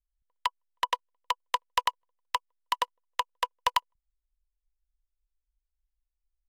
hi pitched rimshot loop